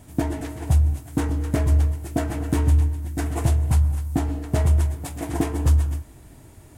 LoFi Djembe Grooves I made, enjoy for whatever. Just send me a link to what project you use them for thanks.